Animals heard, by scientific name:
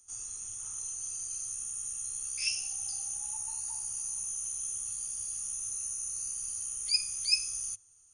Dendropsophus minutus